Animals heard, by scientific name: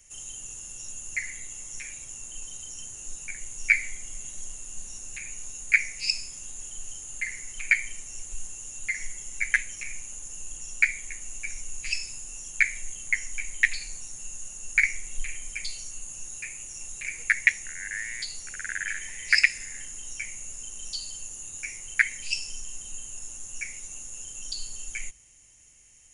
Dendropsophus minutus, Dendropsophus nanus, Pithecopus azureus